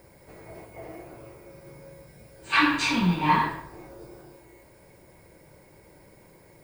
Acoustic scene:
elevator